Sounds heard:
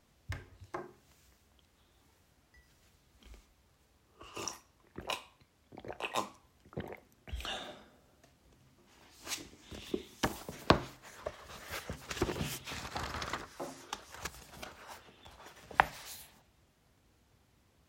cutlery dishes